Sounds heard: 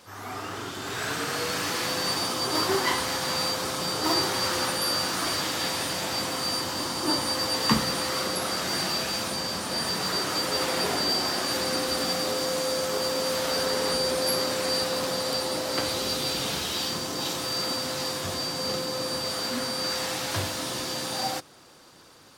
vacuum cleaner